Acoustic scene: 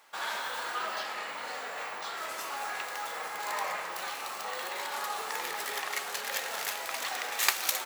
cafe